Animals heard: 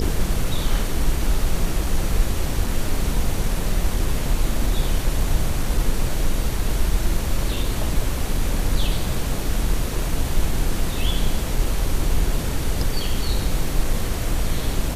Blue-headed Vireo